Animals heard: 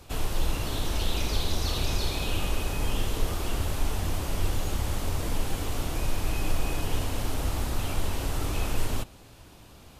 Ovenbird, Red-eyed Vireo, Tufted Titmouse